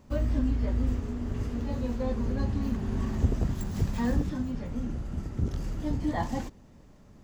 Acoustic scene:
bus